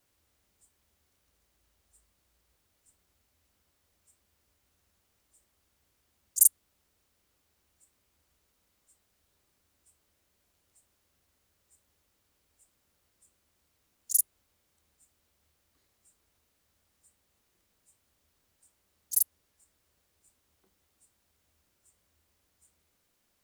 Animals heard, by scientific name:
Pholidoptera fallax